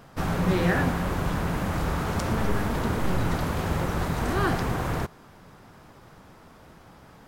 Berlin Street Night Ambience
Berlin night ambience in a side road of the Greifswalder Straße. You hear a train (S-Bahn) driving off, a motor bike passing by, bicycles, people and wind and silence. Mid February 2014.
city, urban, car, berlin, relaxing, people, noise, night-time, silent, ambience, bicycle, sleepy-time, night, quiet, germany, motorbike